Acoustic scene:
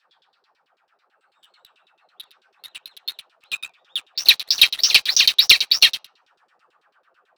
park